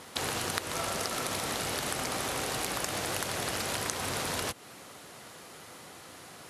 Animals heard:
Canada Goose